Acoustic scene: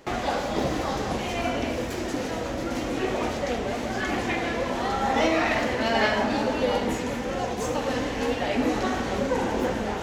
crowded indoor